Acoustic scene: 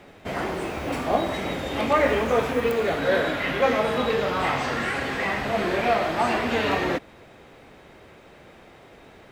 subway station